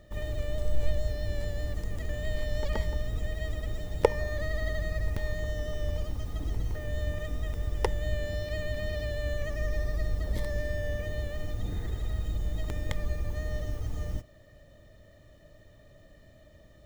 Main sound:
mosquito